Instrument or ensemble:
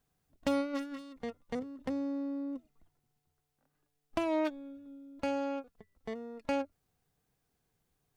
acoustic guitar